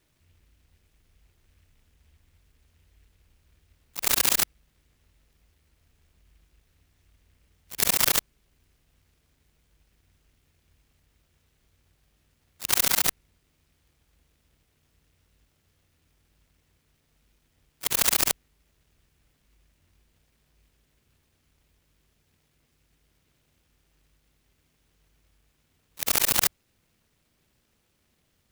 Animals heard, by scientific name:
Antaxius difformis